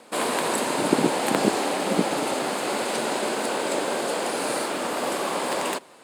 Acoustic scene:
residential area